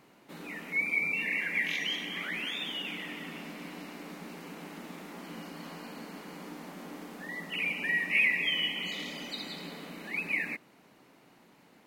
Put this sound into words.
Very seletive recording of a birdsong early in the morning on the begining of April.
The city ambience was heavily processed, so when the car appears it sounds quirky. It is left there on purpose, as I guess everyone is going to cut only the part that one needs.
Equipment: Sony PCMD100